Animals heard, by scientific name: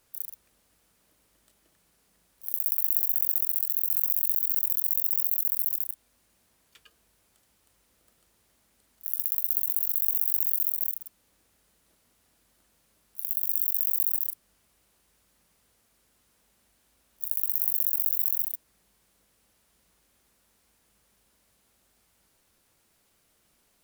Conocephalus fuscus